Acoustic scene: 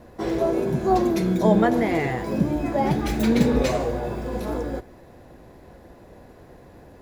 restaurant